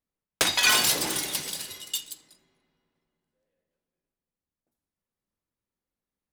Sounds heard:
shatter, glass